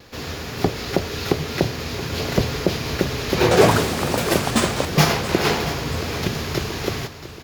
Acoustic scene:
kitchen